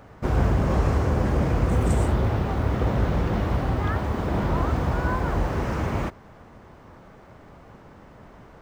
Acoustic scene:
street